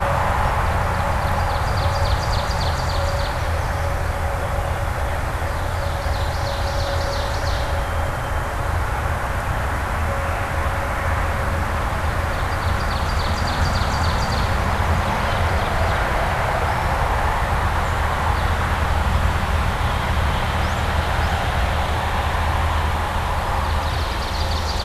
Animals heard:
Ovenbird, unidentified bird